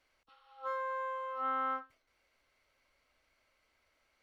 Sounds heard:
wind instrument and woodwind instrument, musical instrument, music